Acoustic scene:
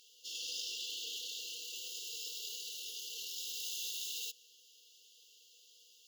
street